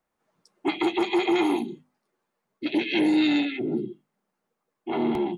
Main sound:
throat clearing